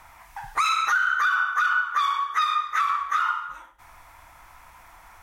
small dog
small, bark, dog, pet, dogs, barking